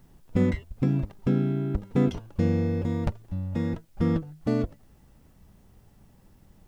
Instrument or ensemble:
acoustic guitar